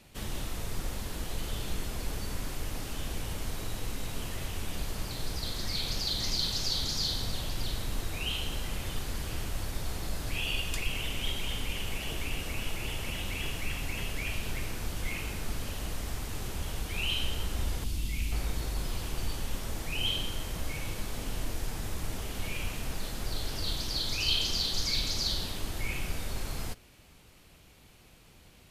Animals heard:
Great Crested Flycatcher, Ovenbird, Red-eyed Vireo